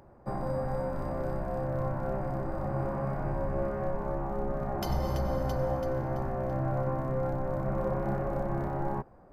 Horror ambiance created using Kontakt Player
Horror, Ambient, Drone, Synth, Atmosphere, Ambiance